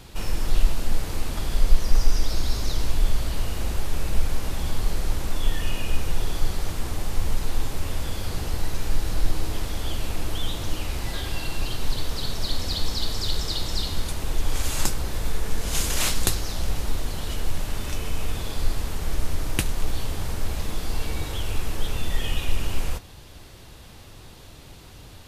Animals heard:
Chestnut-sided Warbler, Ovenbird, Scarlet Tanager, Wood Thrush